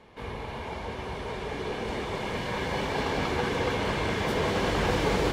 BLODIGT AT06 1
Recorded on a distance of about 10m of the railway using a MKH60 and a SoundDevices 744T HD recorder.
city-noice, commuter-train, railway, railway-ambience, trains